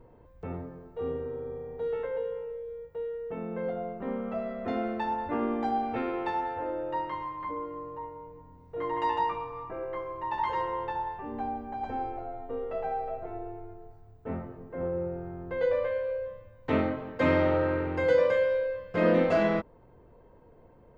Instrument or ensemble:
solo piano